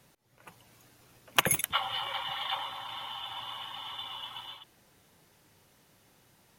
Car turning on sound
A sound of a car starting its engine
It's also known as a car ignition sound
The RPM values of any car engine (when turned on): Low - 1000 RPM, High - 7000 RPM